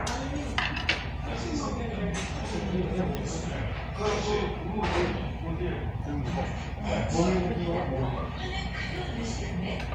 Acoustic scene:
restaurant